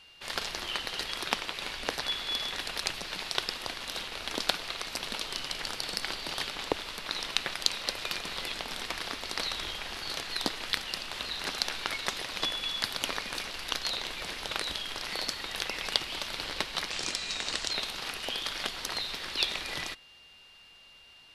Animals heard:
Apapane, Hawaii Amakihi, Iiwi